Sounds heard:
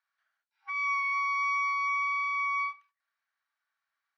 wind instrument and woodwind instrument, musical instrument, music